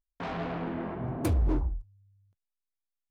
stab hit fx